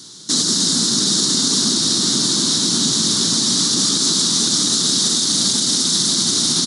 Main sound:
waves